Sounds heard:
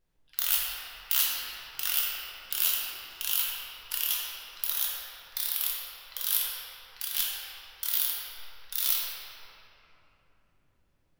ratchet and pawl, mechanisms